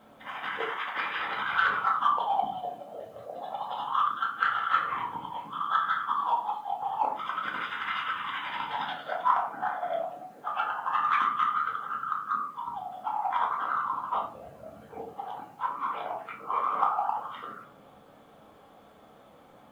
Classic Bathroom Sequence
Your classic 'roommate in bathroom' sequence heard in cartoons and comedies. Cheers!
bathroom, classic, clich, cliche, sequence